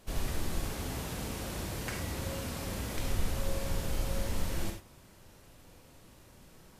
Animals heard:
Hermit Thrush